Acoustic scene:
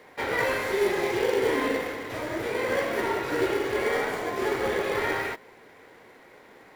crowded indoor